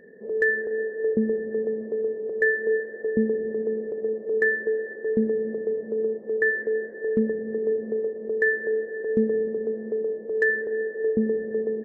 Wind + Light Drops. 120 bpm. Made in LMMS, 11/21/17. Sounds like a submarine found on radar.